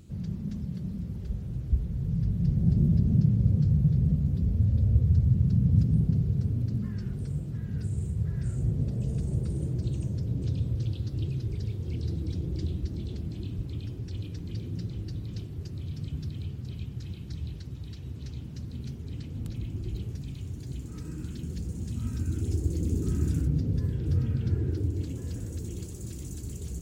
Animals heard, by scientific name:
Chorthippus biguttulus